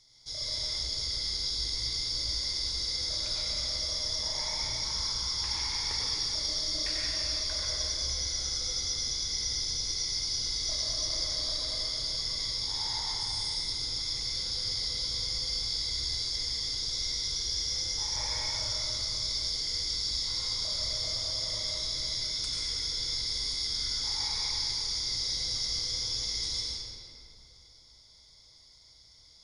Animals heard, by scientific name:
Boana albopunctata, Boana lundii